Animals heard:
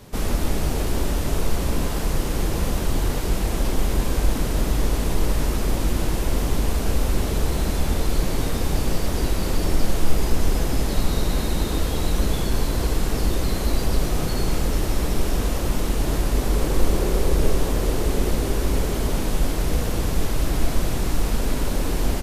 Winter Wren